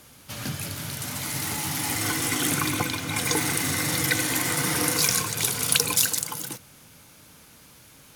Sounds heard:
running water